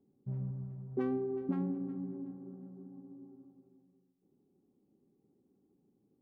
BOC to Work 5
170BPM, loop